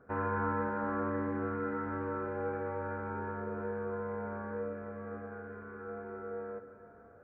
Abstract Guitar, Resonated
An emulation of an electric guitar synthesized in u-he's modular synthesizer Zebra, recorded live to disk and edited and time-stretched in BIAS Peak and GRM's Reson.
blues, electric, guitar, metal, psychedelic, rock, synthesized, Zebra